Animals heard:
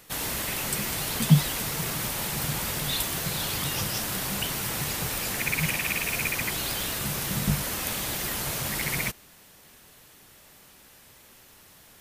African Thrush